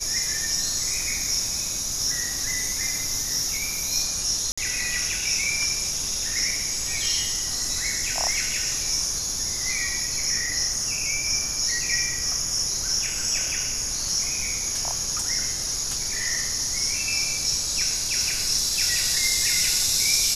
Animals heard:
Black-faced Antthrush, Buff-breasted Wren, Hauxwell's Thrush